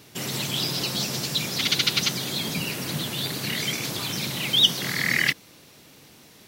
Nightingale song recorded in the scrub, other bird (Serin, Warbler) calls in background.